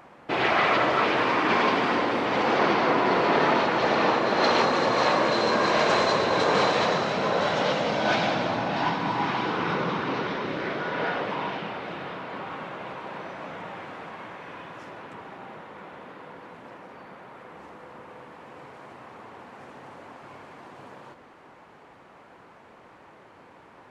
FX - avion